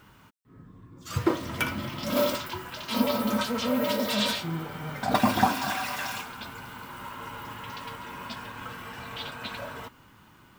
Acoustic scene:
restroom